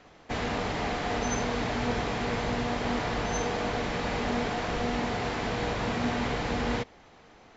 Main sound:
fan